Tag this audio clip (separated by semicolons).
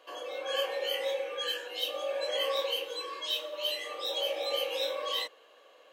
pitchshift; blip1; experimental